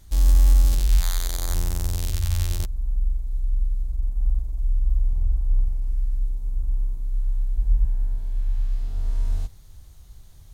As usual.. A Triple OSC was used. I played with the different possibilities... Sine, triangle, saw, square waves were used here.
It may cause damage on high volume (maybe?)
Effects: Phaser, Reverb.
After recording, the entire soundshape was inverted.